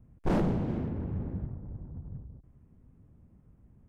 Quite realistic thunder sounds. I've recorded them by blowing into the microphone
Lightning, Loud, Thunderstorm